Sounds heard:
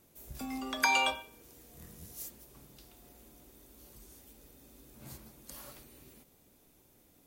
phone ringing